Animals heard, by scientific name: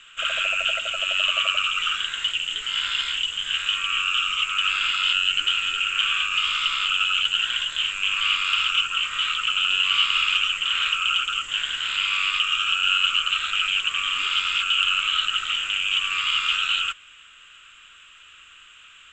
Dendropsophus nahdereri, Leptodactylus latrans, Rhinella icterica, Scinax perereca, Sphaenorhynchus surdus